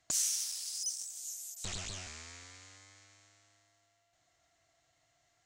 short circuit08
Some noise with glitches and a weird sound at the end. Created on the Nord Modular synth with FM and sync feedback.